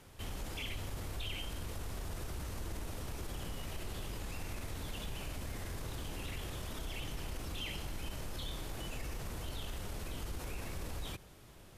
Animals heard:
Hermit Warbler, Orange-crowned Warbler, Western Tanager